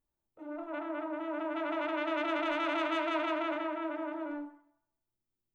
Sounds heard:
brass instrument, musical instrument, music